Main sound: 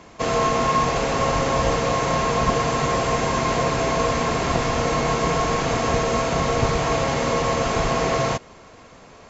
fan